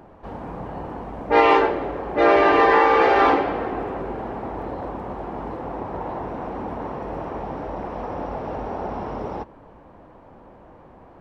A train blows it's horn in the distance as it travels next to a busy highway.
traffic, Fast